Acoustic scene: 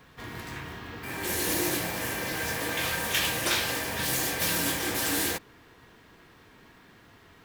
restroom